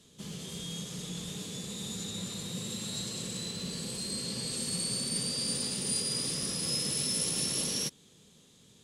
UH-1 "Huey" Iroquois Helicopter
Ignition, start, lift-off, departs, returns for fly-by.
Recorded At the Copthorne Kings Hotel, Sunday June 3 2012, after the Vietnam Veterans Reunion Service at Waitangi.
"Whenever we heard that sound, it meant 'going home'."
Stereo record @ 44k1Hz XY coincident pair.
Huey, chopper, helicopter, UH-1, Iroquois, HU-1